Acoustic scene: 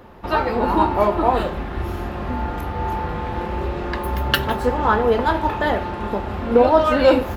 restaurant